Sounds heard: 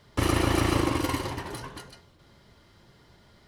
engine